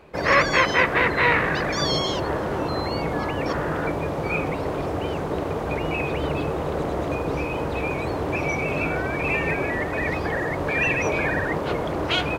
udale-bay
Recording of upcoming tide at Udale Bay with its wonderful birds. You can hear many wading birds, ducks, lapwing amongst others. Recorded using Zoom H1 V2 and edited in Audacity.